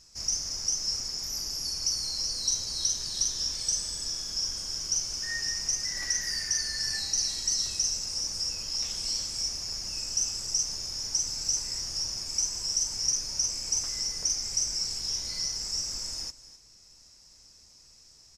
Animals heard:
Black-capped Becard, Black-faced Antthrush, Black-tailed Trogon, Chestnut-winged Foliage-gleaner, Dusky-capped Greenlet, Hauxwell's Thrush, unidentified bird